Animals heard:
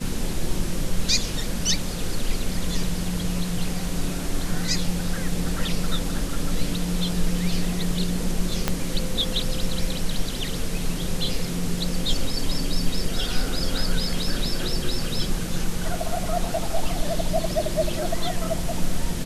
Erckel's Francolin, Hawaii Amakihi, Wild Turkey